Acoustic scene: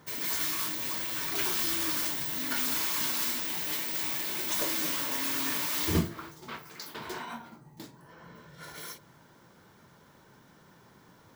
restroom